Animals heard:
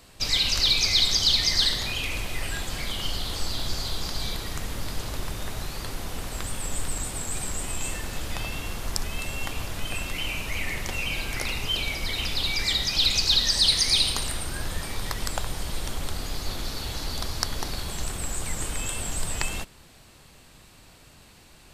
Black-and-white Warbler, Eastern Wood pewee, Ovenbird, Red-breasted Nuthatch, Rose-breasted Grosbeak, Unknown